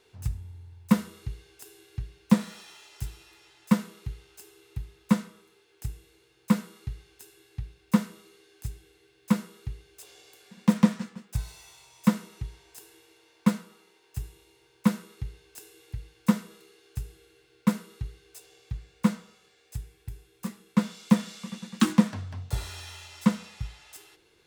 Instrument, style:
drum kit, rock